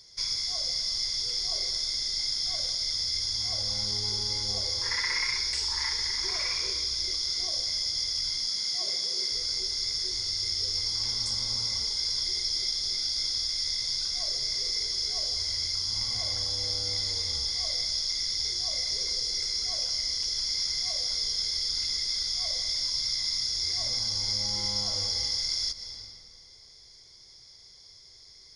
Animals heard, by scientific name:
Boana albopunctata, Physalaemus cuvieri